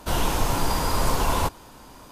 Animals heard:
Black-throated Green Warbler, Red-eyed Vireo